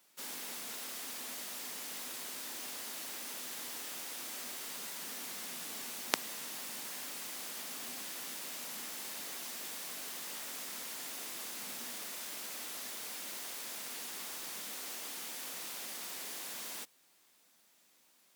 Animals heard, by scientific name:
Isophya modestior